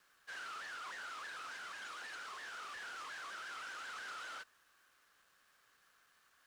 Various recordings of different data transmissions over shortwave or HF radio frequencies.